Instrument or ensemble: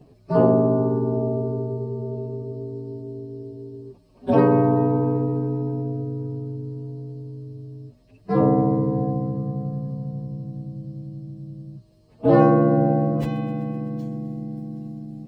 electric guitar